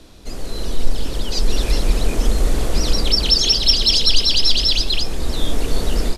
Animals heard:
Eurasian Skylark, Hawaii Amakihi